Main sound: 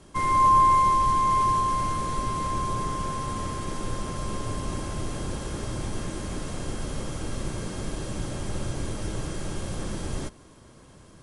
piano